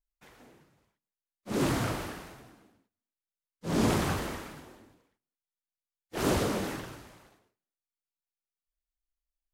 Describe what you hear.
Water Whoosh
swash, woosh, swhish, swish, swosh, water, whoosh